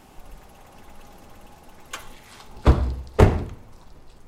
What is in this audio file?
AMBIENTES DE FOLEY sonido del auto puertas al cerrar